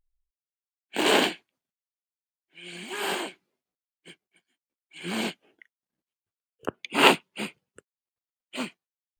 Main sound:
sniff